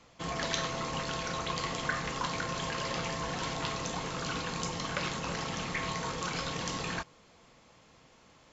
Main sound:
pump